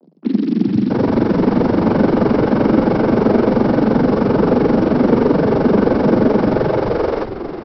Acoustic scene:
subway